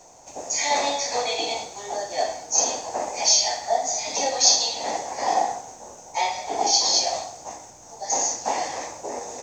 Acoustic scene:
subway